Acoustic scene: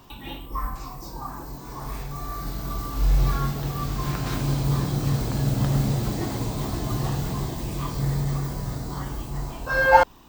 elevator